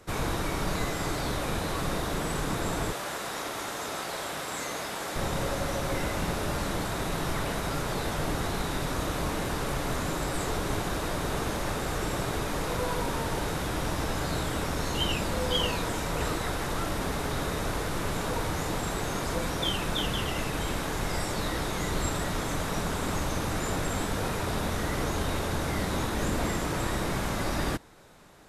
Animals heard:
Golden-faced Tyrannulet, Roadside Hawk